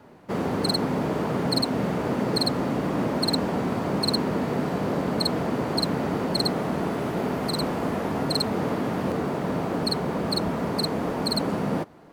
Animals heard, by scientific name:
Acheta domesticus